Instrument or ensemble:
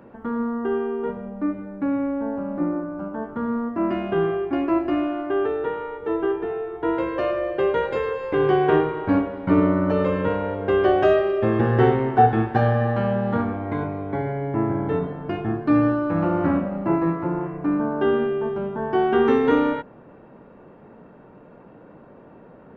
solo piano